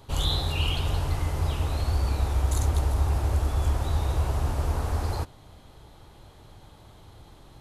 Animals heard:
Eastern Wood-Pewee, Red-winged Blackbird, Scarlet Tanager